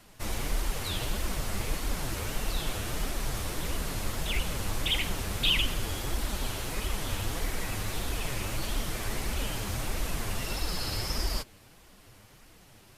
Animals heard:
Orange-crowned Warbler, Western Tanager